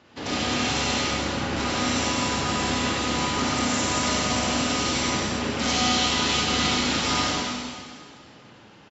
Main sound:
slide rail